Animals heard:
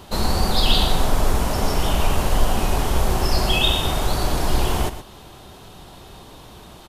Eastern Phoebe, Eastern Wood pewee, Red-eyed Vireo, Scarlet Tanager